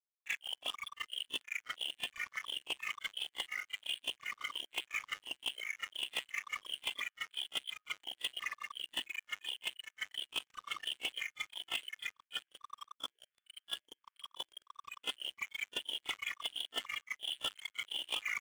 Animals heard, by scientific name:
Barbitistes kaltenbachi